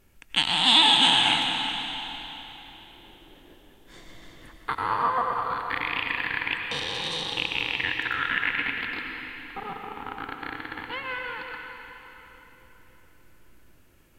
insects chirp
Chirping squeaks made for monster baby wasps. General chirps, and some distressed squeaks.
creature, insect, monster, chirp, bug